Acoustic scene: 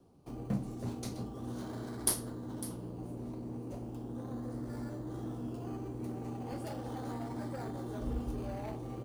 cafe